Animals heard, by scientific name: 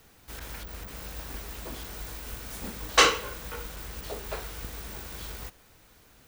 Leptophyes boscii